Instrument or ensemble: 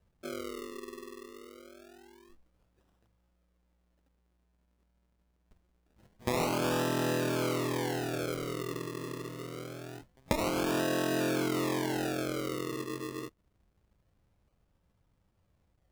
electric guitar